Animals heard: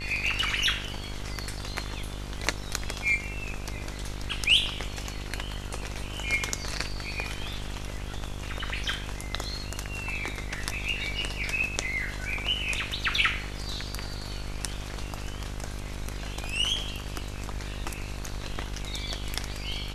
Hawaii Akepa, Iiwi, Omao, Red-billed Leiothrix